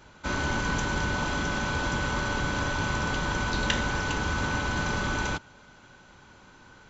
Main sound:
pump